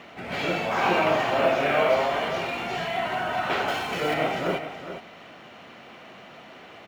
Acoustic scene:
restaurant